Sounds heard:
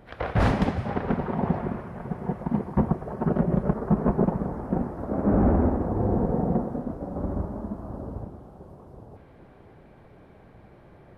thunder, thunderstorm